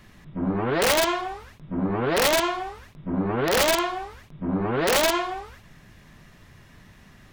Funky Alarm
Created using Audacity